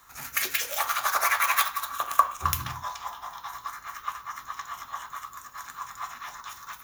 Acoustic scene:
restroom